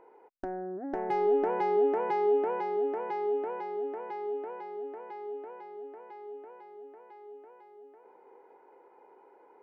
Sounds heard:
guitar, plucked string instrument, musical instrument, music